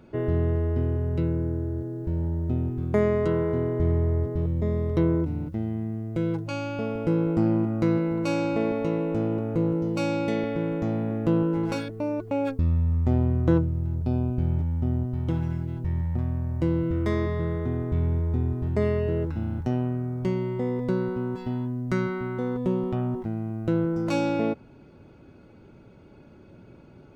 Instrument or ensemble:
acoustic guitar